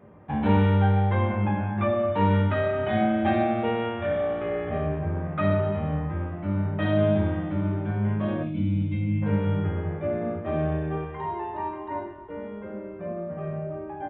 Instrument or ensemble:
solo piano